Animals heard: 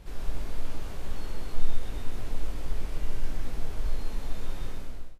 Black-capped Chickadee